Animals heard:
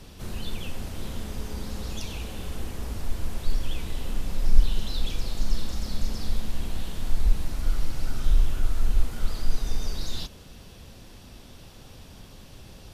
American Crow, Chestnut-sided Warbler, Eastern Wood pewee, Ovenbird, Red-eyed Vireo